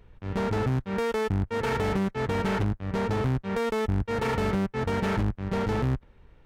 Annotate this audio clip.
Distorted analog trip